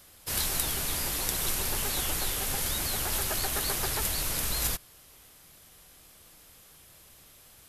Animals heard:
Erckel's Francolin, Eurasian Skylark